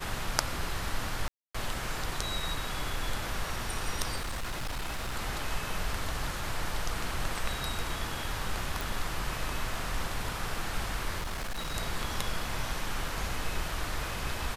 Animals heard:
Black-capped Chickadee, Black-throated Green Warbler, Eastern Chipmunk, Red-breasted Nuthatch